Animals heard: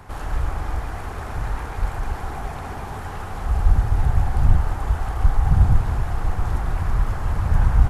Northern Cardinal